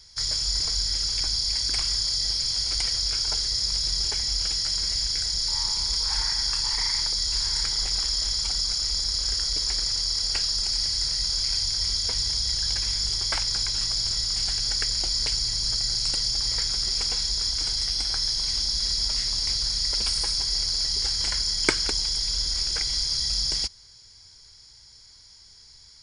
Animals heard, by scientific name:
Boana albopunctata